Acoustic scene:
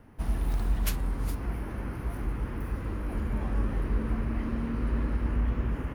residential area